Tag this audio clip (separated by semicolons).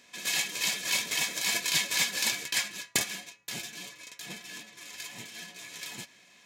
garbage; bottle; plastic; rubbish